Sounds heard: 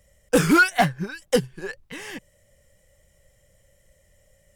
cough, respiratory sounds